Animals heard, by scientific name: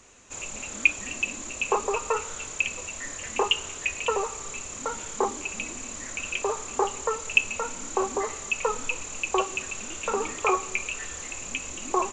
Boana faber, Leptodactylus latrans, Sphaenorhynchus surdus